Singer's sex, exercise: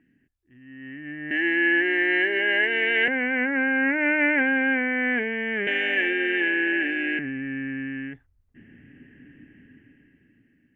male, scales